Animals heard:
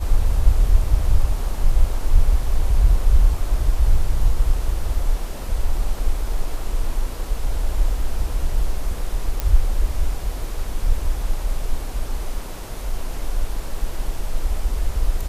Golden-crowned Kinglet